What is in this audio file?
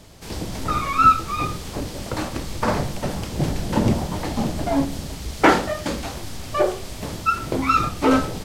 This is a recording of the workings of an 18th Century water-mill, in a preserved village called "Den Fynske Landsby" near Odense, Denmark. The stream driving the mill can be heard in the background.
creak, rumble